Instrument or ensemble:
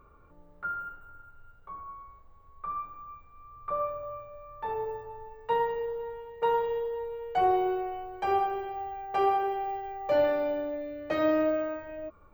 solo piano